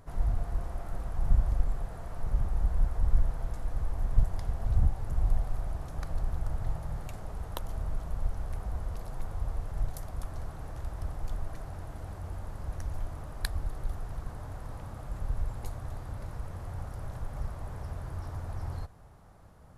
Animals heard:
Eastern Phoebe